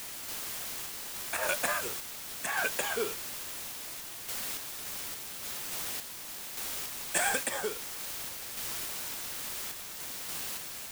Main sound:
cough